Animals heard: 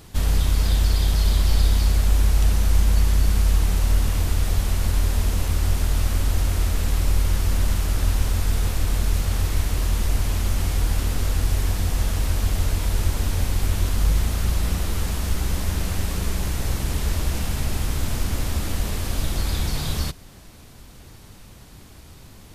Black-throated Green Warbler, Ovenbird